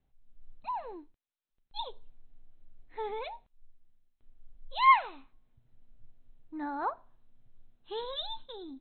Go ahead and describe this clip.
Anime Magical Girl Voice
Me trying to sound like a cute anime girl, and the normal sounds one would make. If you want, you can place a link into the comments of the work using the sound. Thank you.
anime, cute, female, giggle, girl, hurt, magical, no, voice, woman, yes